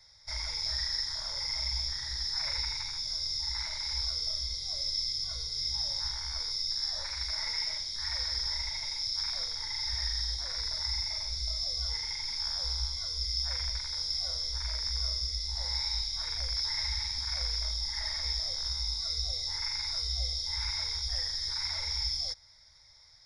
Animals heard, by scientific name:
Boana albopunctata, Boana lundii, Physalaemus cuvieri